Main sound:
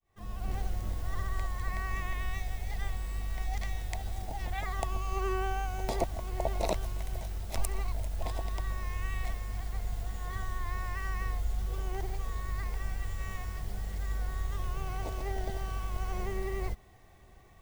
mosquito